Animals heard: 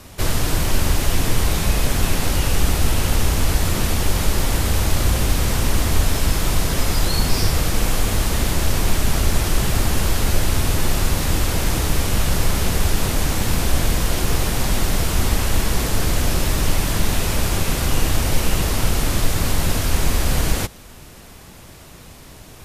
Black-throated Green Warbler, Scarlet Tanager